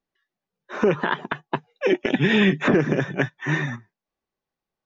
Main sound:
laughter